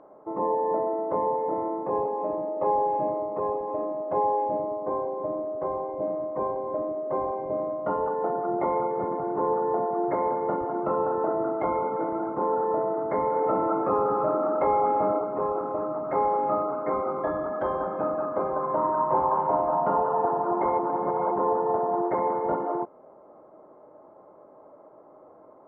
A short melody made using josefpres' Dark Loops samples.
This is a haunting yet peaceful melody. I imagine someone returning to the surface after a nuclear war, just for their geiger counter to bark up at them, in the barren wasteland that once used to be a bright, sprawling city just a few hours ago.